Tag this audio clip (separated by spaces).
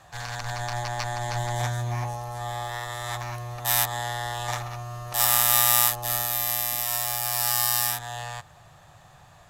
hum machine barber barber-shop cut buzz hair sharp